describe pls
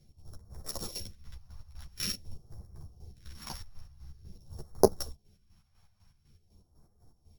sfx lederschuhe auf asphalt 03
Walking on pavement with leather shoes